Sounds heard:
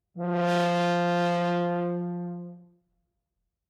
brass instrument, musical instrument, music